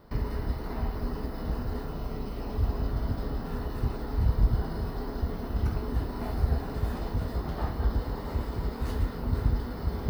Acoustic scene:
elevator